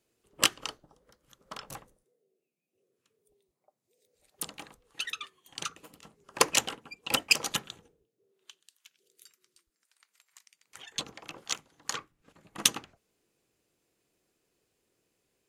Old Padlock
A medium-duty padlock for my old shed being handled.
door, lock, metal, padlock, rusty, shed